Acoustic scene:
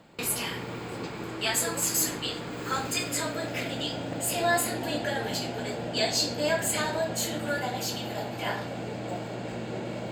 subway